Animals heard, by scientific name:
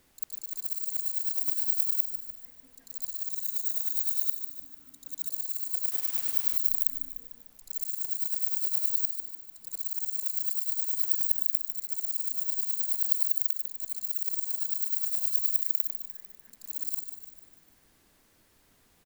Parnassiana tymphrestos